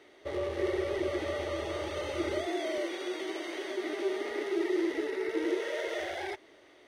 This is the sound of a multi-tracked circuit bent toy piano.
Listen. Download. Enjoy.